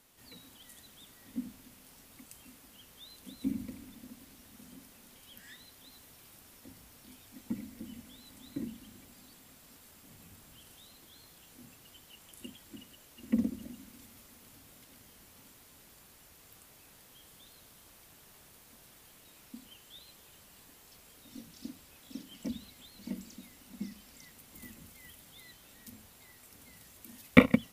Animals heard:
African Gray Hornbill, Red-backed Scrub-Robin